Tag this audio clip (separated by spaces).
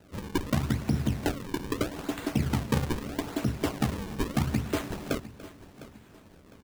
drums jungle drum-and-bass drum loop drum-loop